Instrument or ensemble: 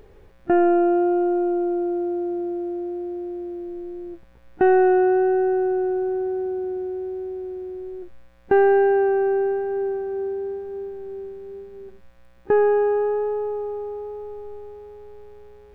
electric guitar